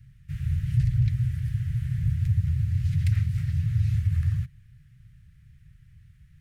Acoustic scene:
car